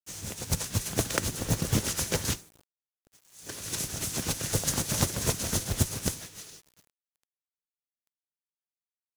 clothing movement
The movement of clothing (jeans)
Recorded with Sony HDR PJ260V then edited with Audacity
cloth, fabric, clothes, moving, army, rustle, pants, jeans, shirt, clothing, rustling, running, movement